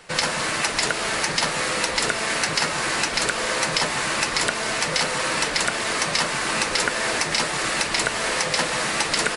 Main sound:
sewing machine